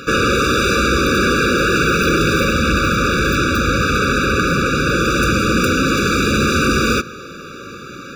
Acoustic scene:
residential area